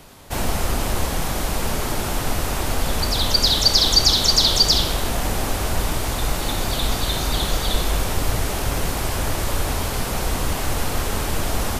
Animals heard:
Ovenbird